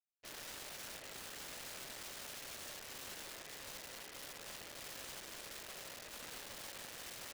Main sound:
fan